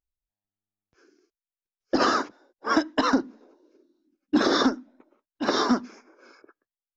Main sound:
cough